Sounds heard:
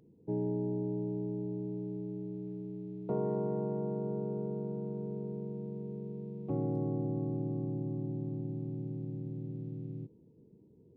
piano, keyboard (musical), musical instrument, music